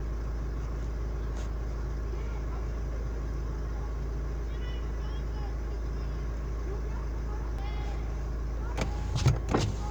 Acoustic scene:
car